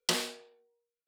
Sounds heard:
snare drum, drum, percussion, musical instrument, music